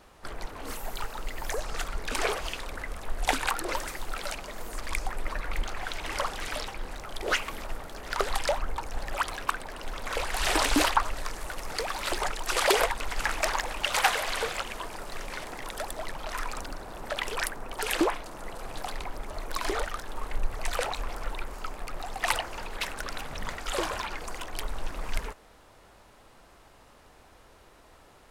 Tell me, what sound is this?
Gentle waves lapping against rocks on a lake in Eastern Washington.